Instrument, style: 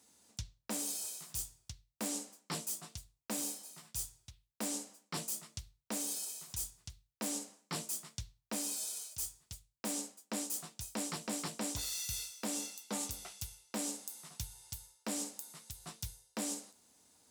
drum kit, funk